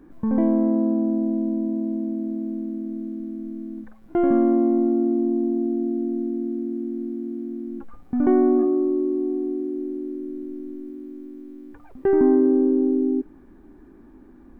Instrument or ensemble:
electric guitar